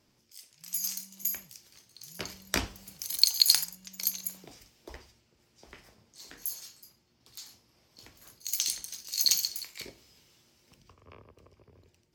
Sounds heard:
footsteps, keychain, phone ringing